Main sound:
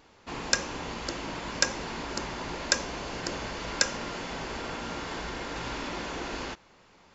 valve